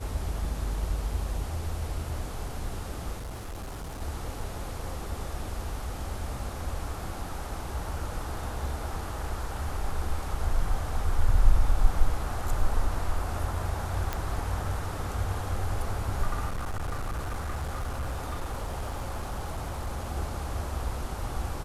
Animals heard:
Yellow-bellied Sapsucker